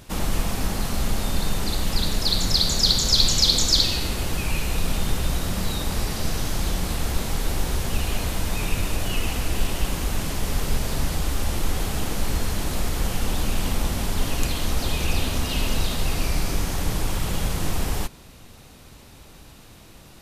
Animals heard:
American Robin, Black-capped Chickadee, Black-throated Blue Warbler, Ovenbird